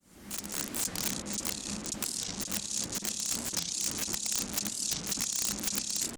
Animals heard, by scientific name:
Chorthippus mollis